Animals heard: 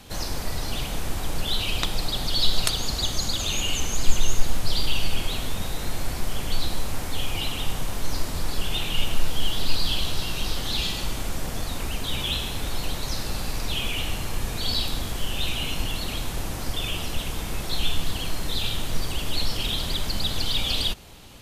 Black-and-white Warbler, Black-throated Blue Warbler, Eastern Wood pewee, Ovenbird, Red-eyed Vireo